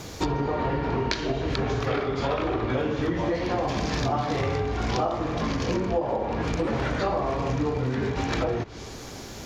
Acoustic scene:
restaurant